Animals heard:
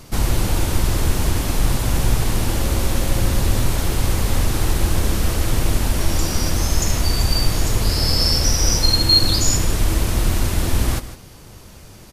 Black-throated Green Warbler